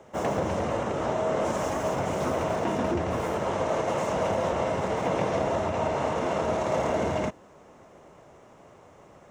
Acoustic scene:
subway